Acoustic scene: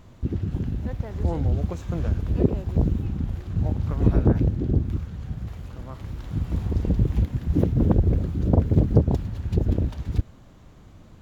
street